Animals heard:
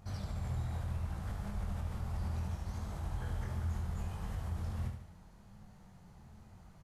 Common Yellowthroat